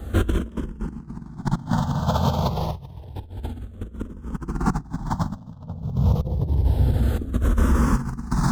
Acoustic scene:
street